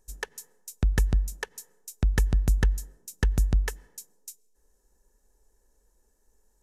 100bpm 2 measures 5
A 100 BPM, 2 measure electronic drum beat done with the Native Instruments Battery plugin
drumbeat, BPM, electronic, 100